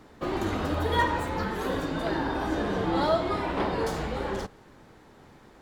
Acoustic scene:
cafe